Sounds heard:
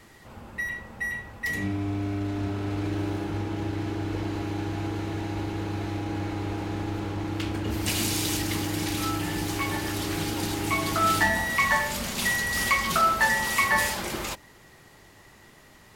microwave, phone ringing, running water